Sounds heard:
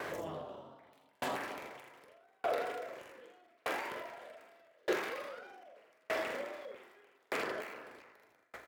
applause, crowd, human group actions